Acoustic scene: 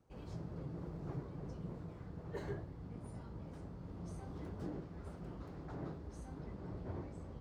subway